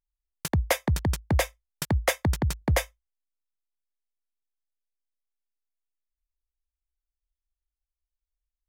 semiQ dnb dr 015
This is part of a dnb drums mini pack all drums have been processed and will suite different syles of this genre.
bass, beat, break, breakbeat, dance, dnb, drum, drum-loop, drums, jungle, loop